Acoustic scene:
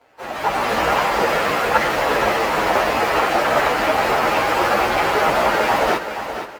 park